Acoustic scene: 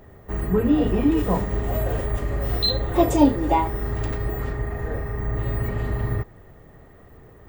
bus